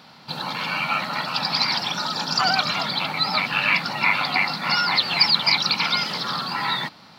20060426.lobo.dusk.flamingoes
noises at a distance from a colony of flamingoes in the marshes, at dusk. Sennheiser ME62 into iRiver H120 / ambiente en una colonia de flamencos, al anochecer
birds, field-recording, flamingoes-colony, insects, marshes, nature, pond, spring